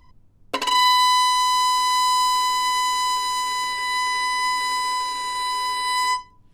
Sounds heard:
bowed string instrument, musical instrument, music